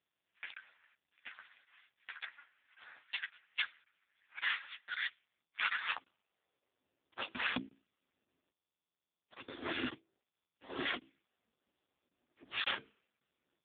footsteps concrete
Slowly walking on a concrete floor wearing leather shoes.
EM172 (on shoes)-> Battery Box-> PCM M10.
male, slow, Foley, slowly, footsteps, walking, concrete, walk, footstep